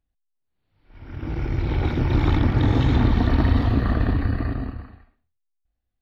Generic growl 2
Inspired by the Monster Hunter videogame franchise. Made these sounds in Ableton Live 9. I want to get into sound design for film and games so any feedback would be appreciated.